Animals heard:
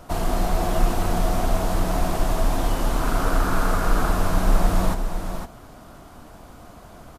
Blue-headed Vireo, Hairy Woodpecker